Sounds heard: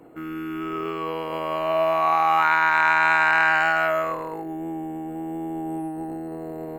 singing, human voice